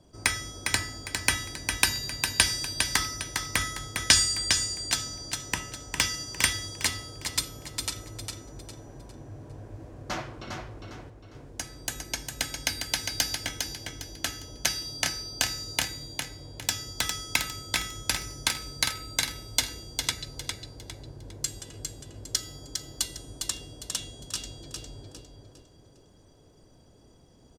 Hammering on anvils and metal pieces, some metal pieces were resonating as well. Recorded using the Røde ntg3 mic and onboard mics of the Roland r26 recorder.